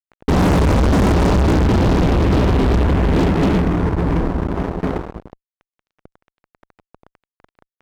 london-aldgate-east-tube-station-train-arrives-and-departs
Stereo recording of a train arriving and departing at Aldgate East tube station, and another train departing on the other track. London Underground trains have rubber wheels and a characteristic kind of rumble. The doors open and close automatically. Faint tannoy announcement in the background, and a couple of electronic warning tones when the doors open and close. Aldgate East station is huge but has a surprisingly 'dry' and 'dead' acoustic so that it is very quiet when the trains have gone.
Recorded on a Zoom H2 recorder, front microphones, 90 degree separation. No amplification or equilisation on this sample.
field-recording, london, london-underground, railway, trains